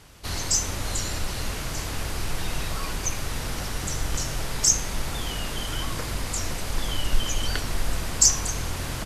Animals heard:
Rufous-capped Warbler